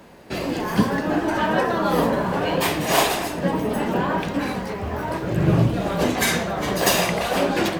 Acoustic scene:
crowded indoor